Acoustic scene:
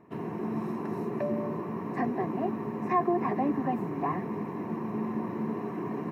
car